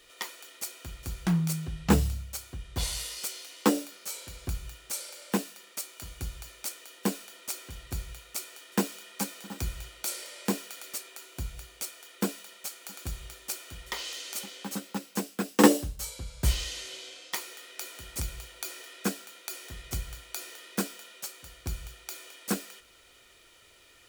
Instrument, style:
drum kit, rock